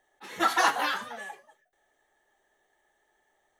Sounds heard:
laughter, human voice